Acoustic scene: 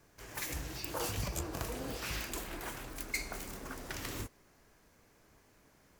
elevator